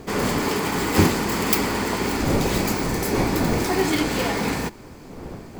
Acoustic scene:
cafe